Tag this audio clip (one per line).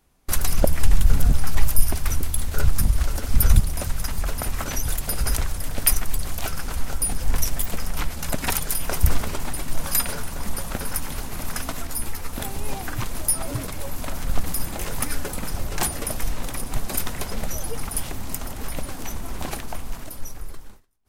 horse
wheels
carriage
gravel